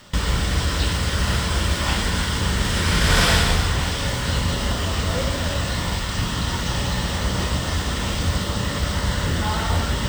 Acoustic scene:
residential area